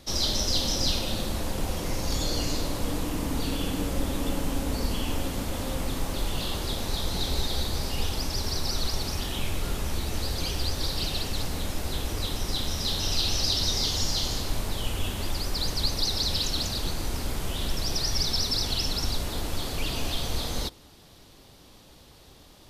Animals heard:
Chestnut-sided Warbler, Northern Parula, Ovenbird, Red-eyed Vireo